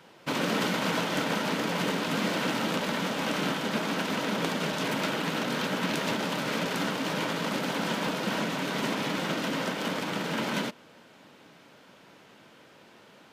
Rain Interior Car
Heavy rainstorm inside car. Microphone close to windshield more than roof of car. Parked on suburban street. 2-3 cars pass during recording.
field-recording, rain, interior, atmosphere, weather, morning, car, suburban, background, water